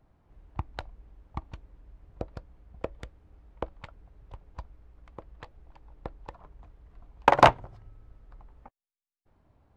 A telephone being dialed